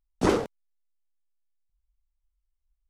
Transition Swoosh
swish, swoosh, transition, whoosh, sfx, effect, powerpoint